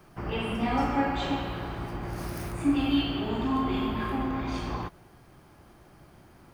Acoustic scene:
subway station